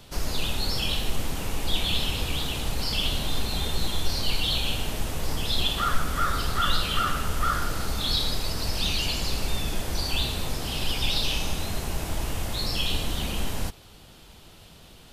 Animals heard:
American Crow, Black-throated Blue Warbler, Blue Jay, Chimney Swift, Red-eyed Vireo